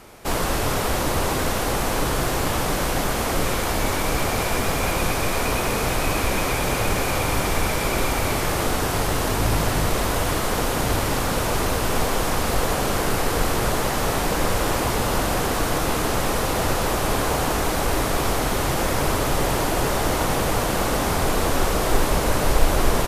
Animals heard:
Northern Flicker